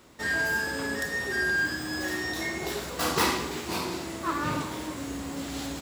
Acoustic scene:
restaurant